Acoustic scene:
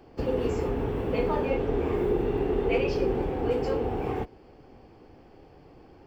subway